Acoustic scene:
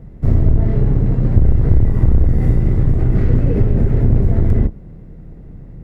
crowded indoor